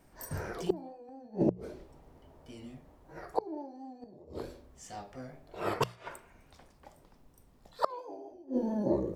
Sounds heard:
dog, domestic animals and pets, animal